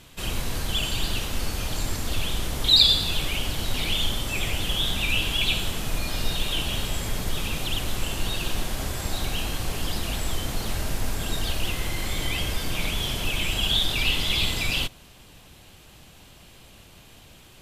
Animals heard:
Eastern Wood pewee, Hermit Thrush, Ovenbird, Red-eyed Vireo, Scarlet Tanager, Unknown